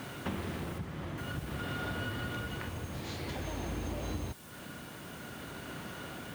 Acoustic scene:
street